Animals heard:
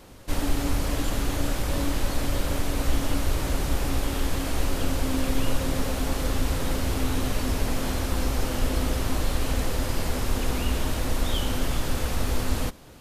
Scarlet Tanager